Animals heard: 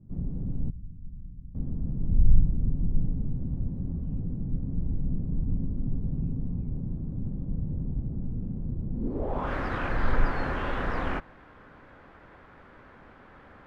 Eurasian Skylark